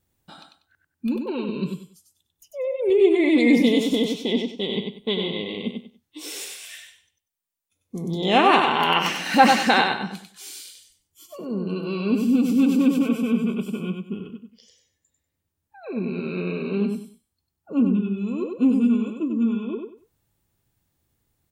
voice of user AS015537